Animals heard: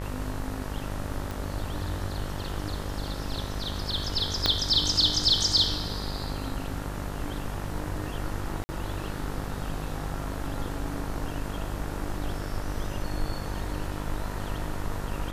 Black-throated Green Warbler, Ovenbird, Pine Warbler, Red-eyed Vireo